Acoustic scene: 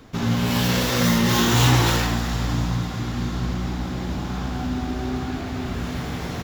street